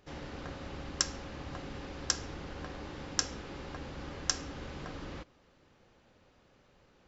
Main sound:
valve